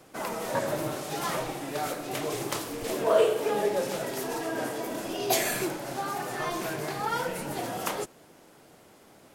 Dutch restaurant ambience (wide space)
atmosphere, voices, cafe, chatter, children, talk, chat, ambience, background-sound, soundscape, walla, ambiance, restaurant, ambient, chatting, adults, cups, people, crowd, talking, atmo, Dutch, general-noise, field-recording, conversation